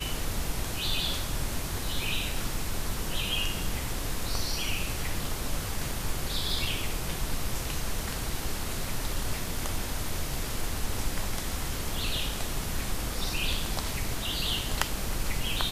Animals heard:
Red-eyed Vireo